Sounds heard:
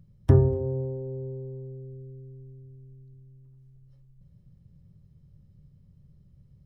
bowed string instrument, musical instrument, music